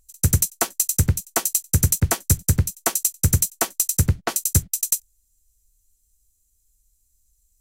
SMG Loop Drum Kit 1 Mixed 160 BPM 0098
drumloop, 160-BPM